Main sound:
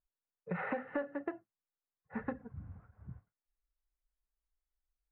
laughter